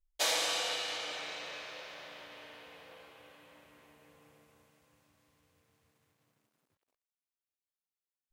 Marching Hand Cymbal Pair Volume 09
This sample is part of a multi-velocity pack recording of a pair of marching hand cymbals clashed together.
percussion, orchestral, cymbals, marching, symphonic, band, crash